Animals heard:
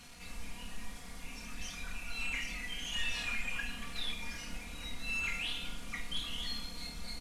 Iiwi